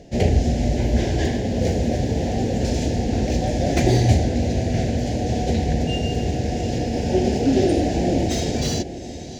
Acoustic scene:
subway station